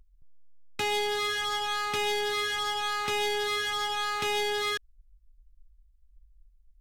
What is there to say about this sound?
105 Undergrit Organ Layer 05
slighty gritty organ layer